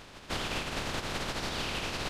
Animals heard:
American Robin, Red-eyed Vireo